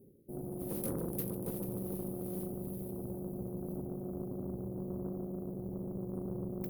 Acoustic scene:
restroom